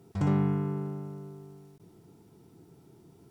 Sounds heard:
acoustic guitar, strum, guitar, plucked string instrument, musical instrument, music